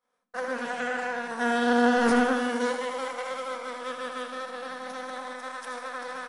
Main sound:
insect buzz